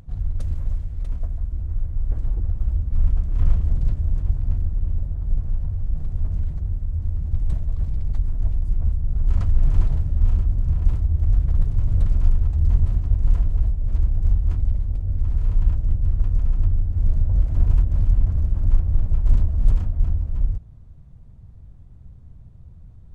Interior sound of driving on bumpy road with braking
breaking, bumpy, car, country, driving, field, interior, road